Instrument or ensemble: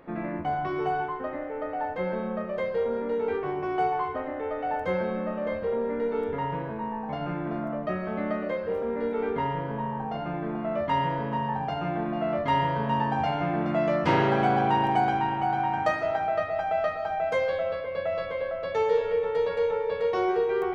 solo piano